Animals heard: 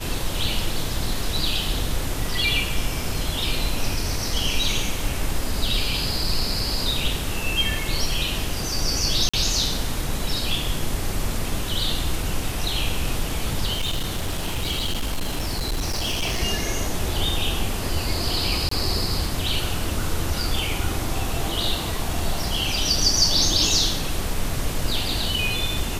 Black-throated Blue Warbler, Chestnut-sided Warbler, Pine Warbler, Red-eyed Vireo, Wood Thrush